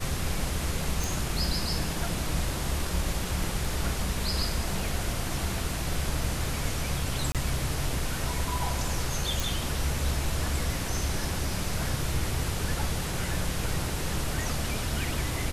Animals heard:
Yellow-throated Euphonia, unidentified bird